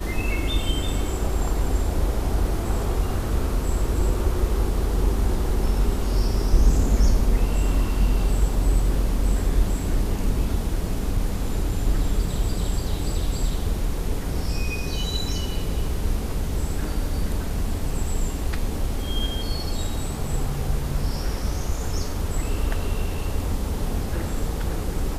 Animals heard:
Golden-crowned Kinglet, Hermit Thrush, Northern Parula, Ovenbird, Red-winged Blackbird